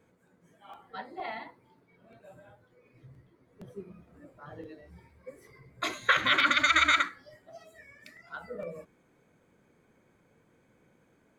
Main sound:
laughter